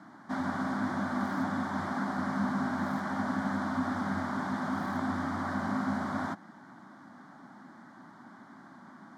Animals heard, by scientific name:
Rhacocleis germanica